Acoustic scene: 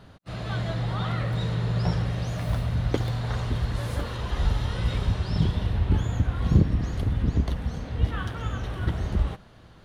residential area